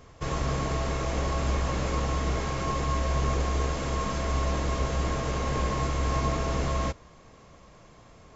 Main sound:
fan